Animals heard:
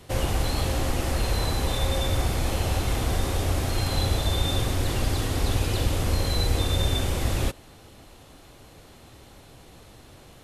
Black-capped Chickadee, Ovenbird